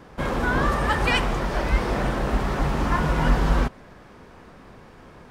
Small town in winter
Sounds of a small town during winter with cars, trucks and a school nearby.
Recorded with a Zoom H6 and a Rode Stereo X on a boompole.
Trois-Rivières, Canada
February 2021
cars, Winter